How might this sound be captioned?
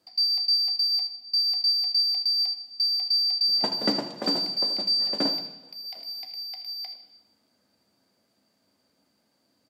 Alarm Clock SFX
Alarm clock sound effect that I used in a college project!